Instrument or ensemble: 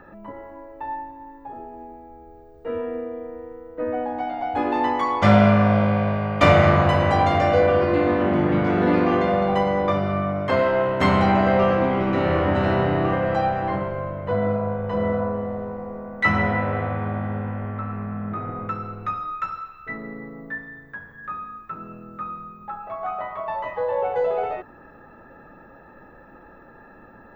solo piano